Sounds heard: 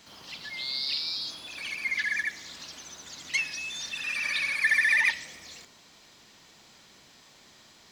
bird, wild animals, animal